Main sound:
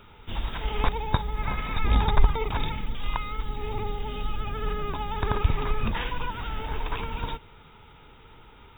mosquito